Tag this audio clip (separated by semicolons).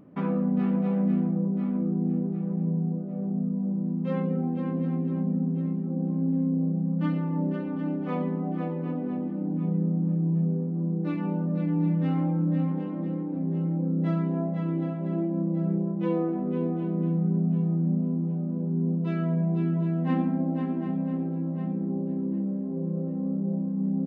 drone; electronica; lead; melodic; synth